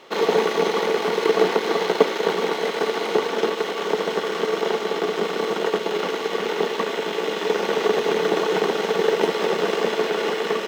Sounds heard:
boiling, water, liquid